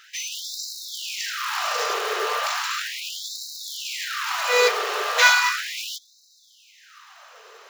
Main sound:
slide rail